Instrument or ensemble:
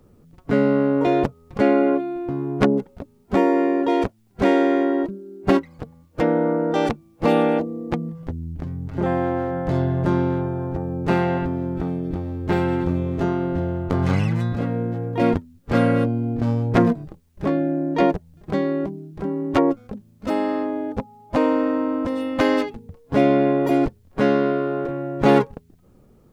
acoustic guitar